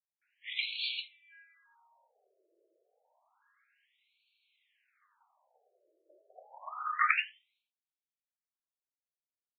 Sword being taken from scabbard
Sound effect of a naval sword being removed from scabbard.
metal, owi, Sword, scabbard, sfx